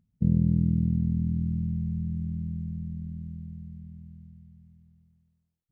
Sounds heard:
bass guitar, guitar, plucked string instrument, musical instrument, music